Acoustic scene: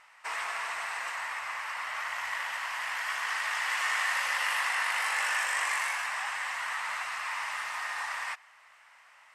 street